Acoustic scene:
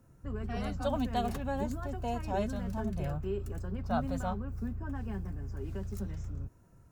car